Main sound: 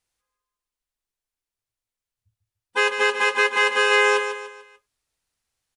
car